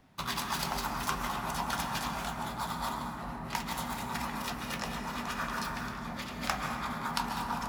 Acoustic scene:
restroom